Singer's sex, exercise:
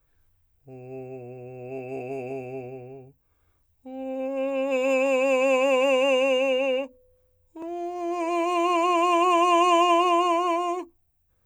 male, long tones